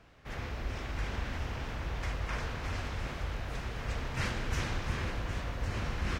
locomotive w whistle
The locomotive whistle and slowly makes passes